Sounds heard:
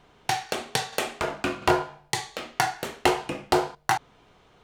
drum, drum kit, percussion, musical instrument, music